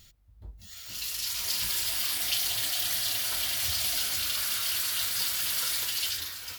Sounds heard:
running water